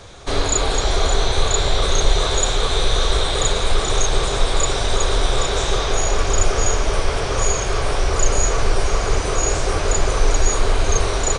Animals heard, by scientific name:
Boana faber